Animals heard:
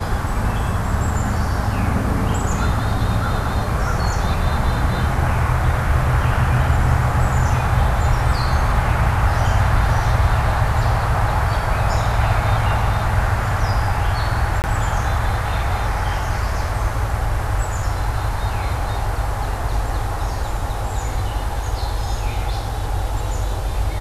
American Crow, Black-capped Chickadee, Gray Catbird, Northern Cardinal